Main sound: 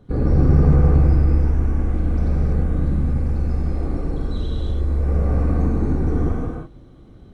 helicopter